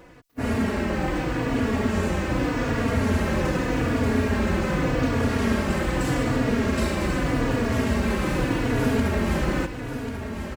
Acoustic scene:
subway station